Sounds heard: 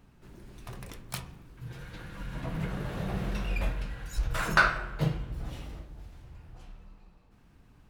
sliding door, door, domestic sounds and home sounds